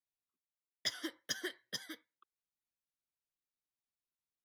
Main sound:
cough